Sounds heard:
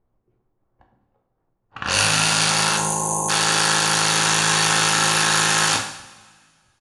tools